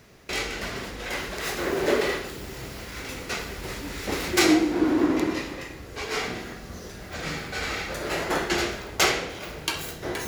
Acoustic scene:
restaurant